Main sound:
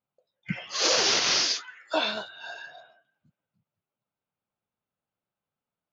sniff